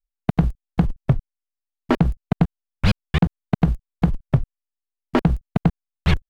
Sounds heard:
scratching (performance technique), musical instrument, music